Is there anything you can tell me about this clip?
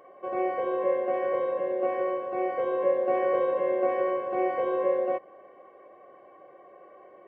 lonely piano6 60bpm
suspense, piano, interlude, atmosphere, spooky, cinematic, loop, ambience, horror, trailer, mood, radio, soundscape, chord, background, jingle, scary, pad, instrumental, movie, film, ambient, dark, instrument, background-sound, dramatic, music, drama